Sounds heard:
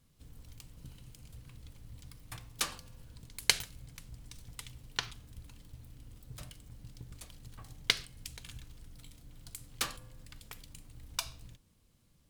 fire